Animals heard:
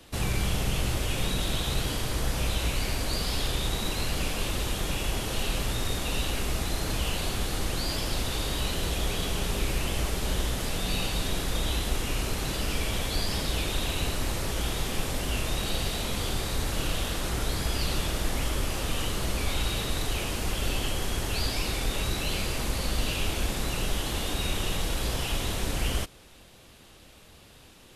Eastern Wood-Pewee, Red-eyed Vireo, unidentified bird